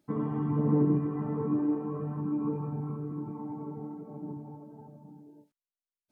Hypo-Strings-150bpm
Low-budget Synth-String loop.
Nothing special.
synthetic, electronic, synth, synthesizer, loop, 150bpm, electro, string, soft